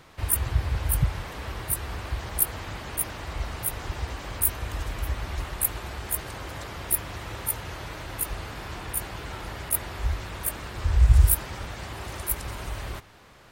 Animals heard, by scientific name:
Pholidoptera griseoaptera